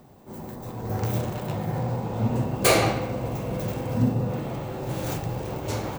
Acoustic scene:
elevator